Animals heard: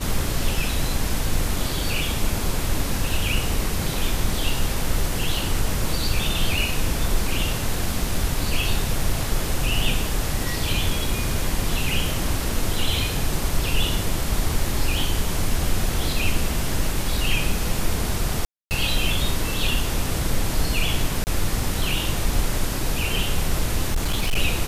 Hermit Thrush, Red-eyed Vireo